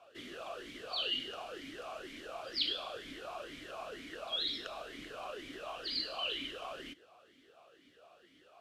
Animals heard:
American Robin, Blue-headed Vireo, Yellow-bellied Sapsucker